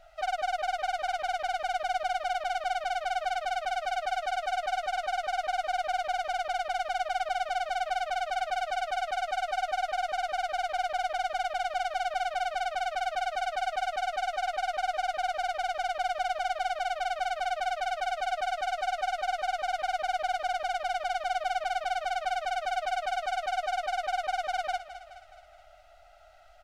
Netherland NordLead 3 3
3, nordlead